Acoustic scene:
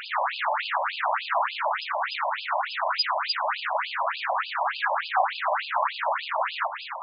street